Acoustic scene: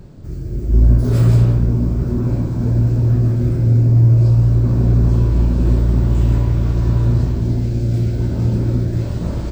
elevator